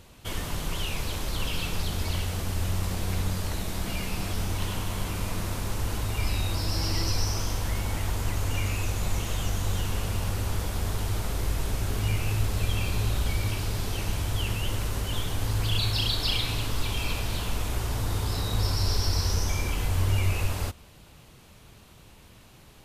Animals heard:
American Robin, Black-and-white Warbler, Black-throated Blue Warbler, Mourning Warbler, Ovenbird, Scarlet Tanager, Veery